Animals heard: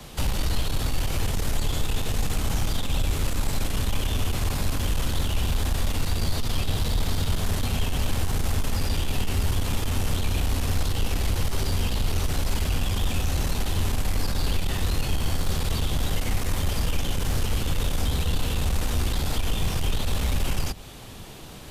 Eastern Wood pewee, Red-eyed Vireo